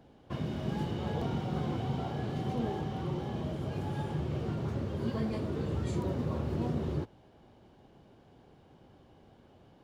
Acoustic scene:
subway